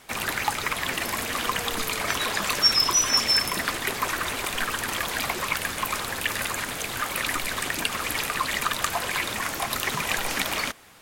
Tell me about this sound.
Texture of Water
A close perspective of a flowing stream with some birds in the background.
Australia, nature